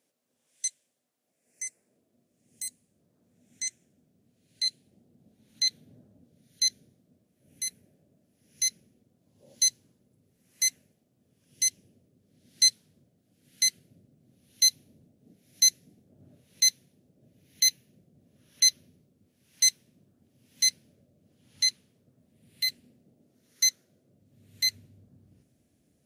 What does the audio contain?
Alarm2+NR
This version attempts to remove the recording noise from the iPod. My radio controlled projection alarm clock beeping loudly to wake you up! Starts off slow and then speeds up until I turn it off. Noise-reduced version also available.
alarm, alarm-clock, alert, beep, beeping, beeps, bleep, bleeping, bleeps, buzzer, clock, electronic, morning, wake, wake-up, warning